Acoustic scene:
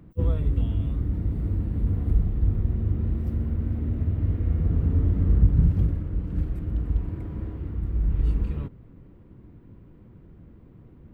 car